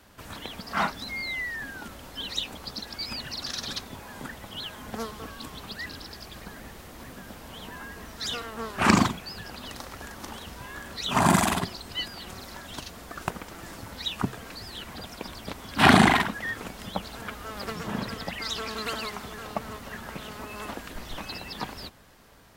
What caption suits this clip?
20060419.horse.snort.02
diverse sounds made by a horse while foraging, including several snorts. Birds in BG /sonidos varios hechos por un caballo mientras come, incluyendo varios resoplidos
birds, snort, spring, ambiance, nature, field-recording, horse